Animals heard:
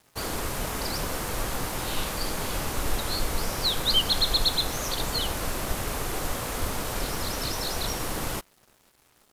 Dusky Flycatcher, Fox Sparrow, MacGillivray's Warbler